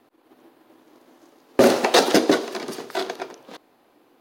snd box smash stuck
Sound of a box being smashed into